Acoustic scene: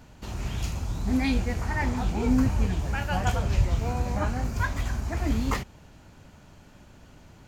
park